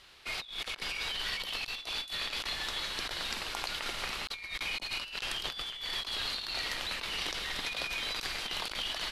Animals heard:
Iiwi